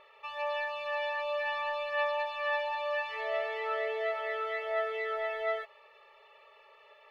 High Drone Short
High synth drone pad recorded from a MicroKorg